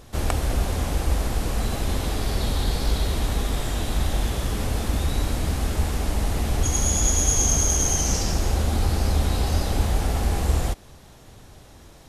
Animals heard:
Downy Woodpecker, Eastern Wood-Pewee